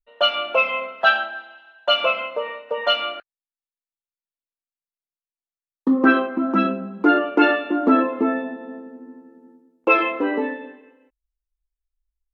steel drums 90bpm key of a
steel drum loops
drum-loop, drums, percs, percussion-loop, quantized, steel, sticks